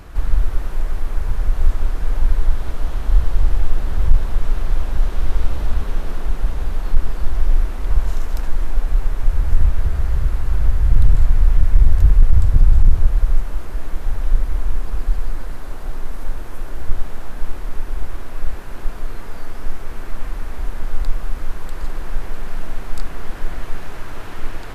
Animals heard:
Black-throated Blue Warbler